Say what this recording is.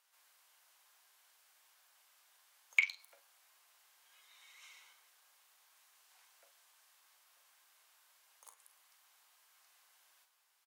Water drops 1
Some water drops in a bowl, made manually with a spoon (and love).
Recorded on a Zoom H4N and a large membrane cardioid mic.